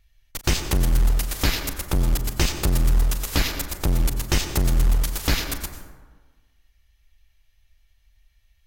Atari ST Beat 05
Beats recorded from the Atari ST
Drum, Atari, Electronic, Beats, Chiptune